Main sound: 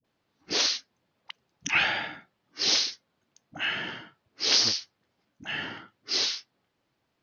sniff